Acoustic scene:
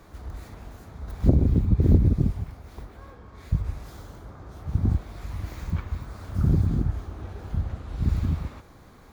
residential area